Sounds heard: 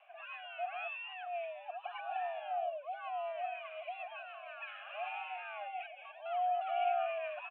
cheering, human group actions